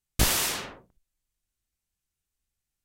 Poly800 Noize Explosion
Self created patch on my Korg Poly 800 MKI (inversed keys, as if that would matter ;))